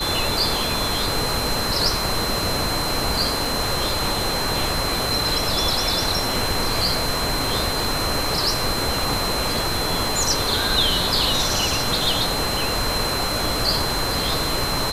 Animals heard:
Dusky Flycatcher, Fox Sparrow, MacGillivray's Warbler, Mountain Chickadee, Mountain Quail, Western Tanager